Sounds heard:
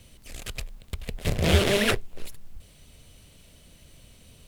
squeak